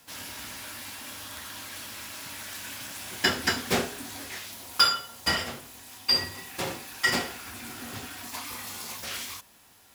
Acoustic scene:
kitchen